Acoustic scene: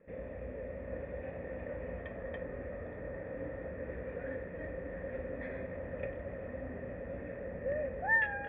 restaurant